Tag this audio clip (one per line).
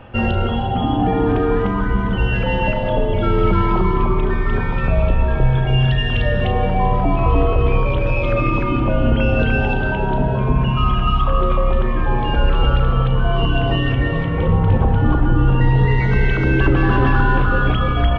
ADPP
ambient
atmosphere
atonal
background
creepy
dark
drama
electronic
experimental
haunted
horror
music
noise
scary
science-fiction
sci-fi
sinister
spooky
suspense
thriller
weird